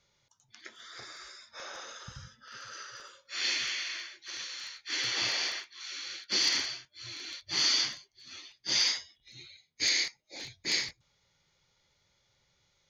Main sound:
sigh